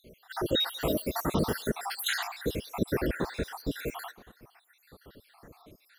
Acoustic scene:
subway station